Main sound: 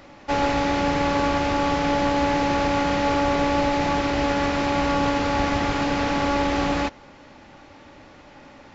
fan